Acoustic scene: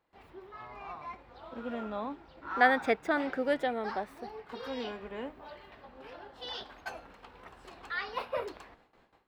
park